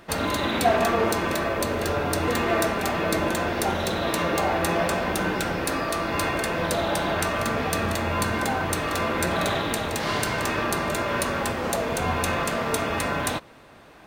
20170423 raw.midside
By request, the raw recording from a Mid/Side setup. Left channel is from a shotgun microphone (MKH60) pointed at an egg timer, and the right channel is from a figure-8 mic (MKH30) getting street ambiance from my balcony. Gear used, Sennheiser MKH 60 + MKH 30 into Shure FP24 preamp, and Tascam DR-60D MkII recorder.
ambiance, atmosphere, field-recording, mid-side, technique, test